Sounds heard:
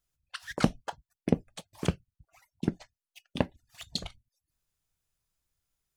squeak, walk and footsteps